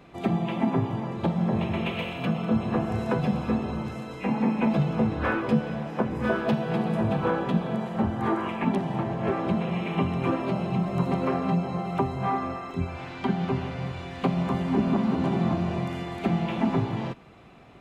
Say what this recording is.
Drum Vocoder Sample Soundscape Background